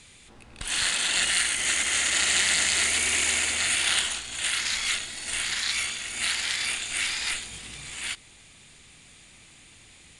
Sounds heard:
domestic sounds and home sounds